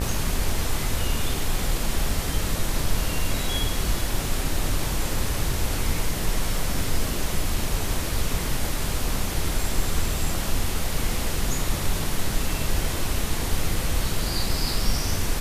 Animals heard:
Black-capped Chickadee, Black-throated Blue Warbler, Black-throated Green Warbler, Hermit Thrush